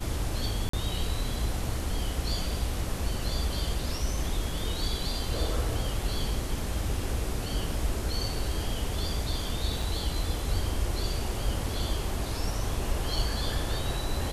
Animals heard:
American Goldfinch, Eastern Wood-Pewee